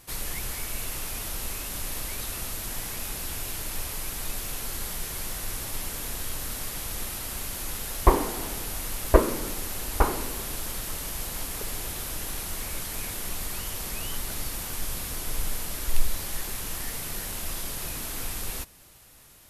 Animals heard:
Eurasian Skylark